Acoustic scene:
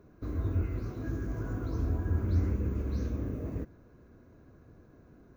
park